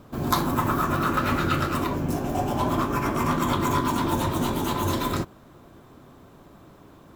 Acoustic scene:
restroom